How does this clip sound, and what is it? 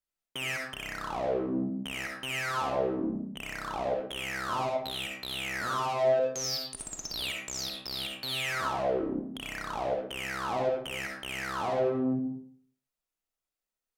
tb-03 40bpm C-note
Sampled from my Roland tb-03. C-notes at 40bpm, with the built-in distortion turned up and a lot of knobs tweaked.
303, tb-03, bassline, acid, synth, bass, loop